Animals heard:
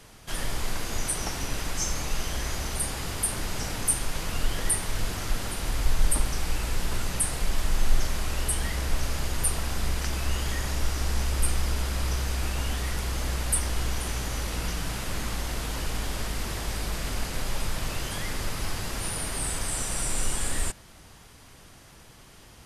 Clay-colored Thrush, White-eared Ground-Sparrow